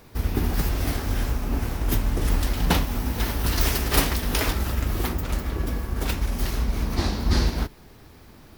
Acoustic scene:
elevator